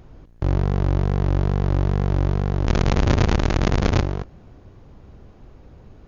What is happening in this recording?
circuit bent keyboard
circuit, bent